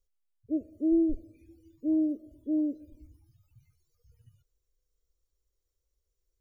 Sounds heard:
bird, wild animals, animal